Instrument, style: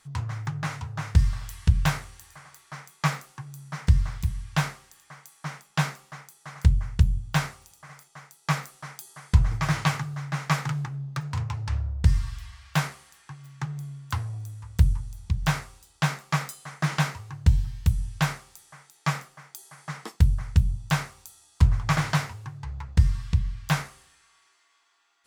drum kit, rock